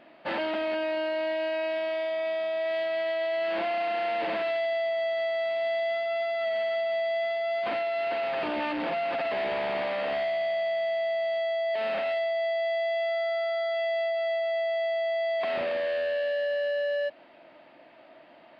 Made for me by Ice Cream Factory Studio in Austin TX: a reverend guitar into a blackstar overdrive into a Blues Jr. Into an SM57 with a transformer mod into a Manley force four preamp into an SSL converter.
electric, mono, guitar